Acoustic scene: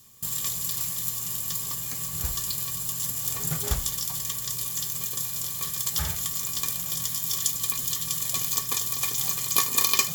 kitchen